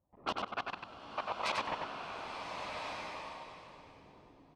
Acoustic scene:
restroom